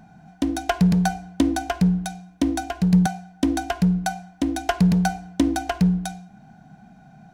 Song4 PERCS Fa 4:4 120bpms
blues, rythm, Fa, Percussion, beat, bpm, Chord, loop, HearHear, 120